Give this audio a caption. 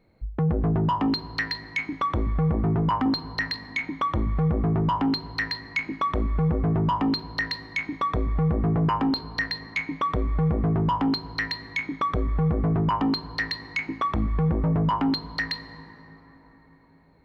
Some recordings using my modular synth (with Mungo W0 in the core)
Analog, Mongo, W0